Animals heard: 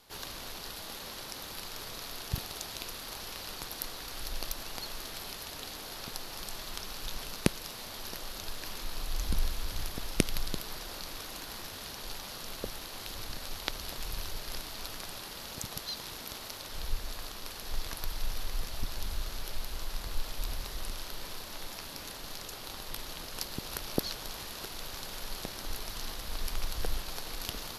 Hawaii Amakihi